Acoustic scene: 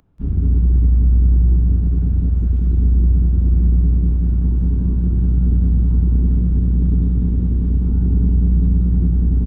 bus